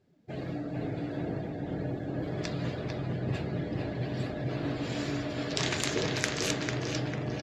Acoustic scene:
elevator